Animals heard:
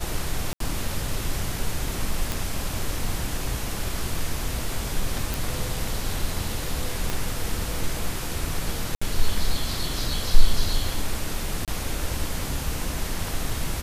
Ovenbird